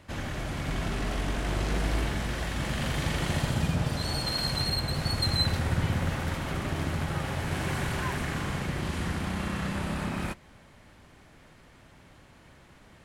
Night traffic Kerala Road 1
Recorded using Zoom H4N Pro. traffic ambience at night. Kerala Roads. Cars, Truck, Bikes passing
street, noise, car, ambience, road, field-recording, city, cars, traffic